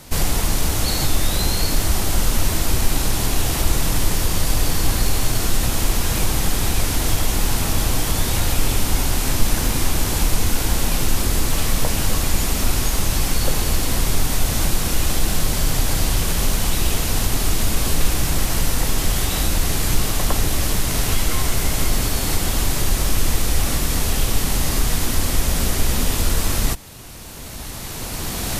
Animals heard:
Eastern Wood pewee